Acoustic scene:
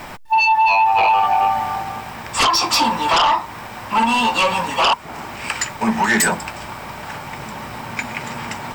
elevator